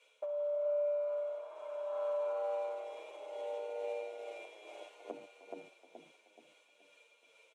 just the single note. no effect.
rhodes, note